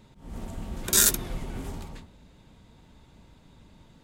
INT-jizdenka
Noise of trams in the city.